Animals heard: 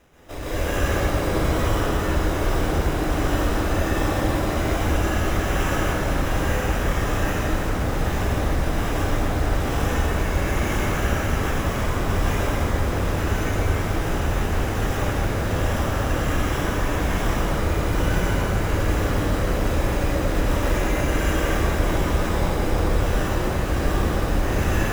Red-eyed Vireo, Wood Thrush